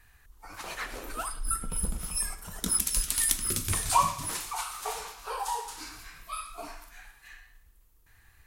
dog small whimper +run
dog, run